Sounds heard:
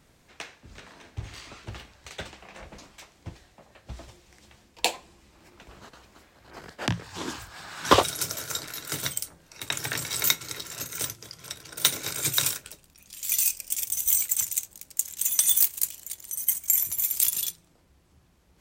footsteps, keychain, light switch